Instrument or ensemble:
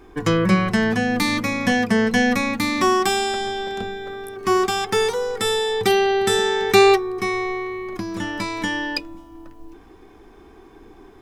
acoustic guitar